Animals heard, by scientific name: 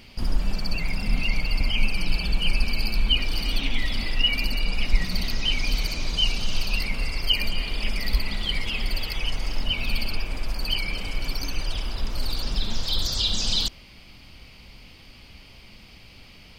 Gryllus veletis